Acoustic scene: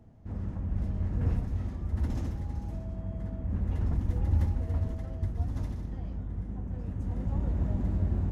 bus